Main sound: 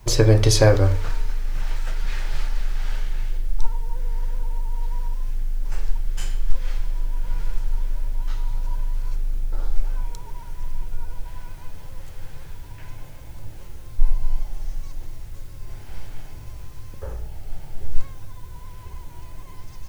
mosquito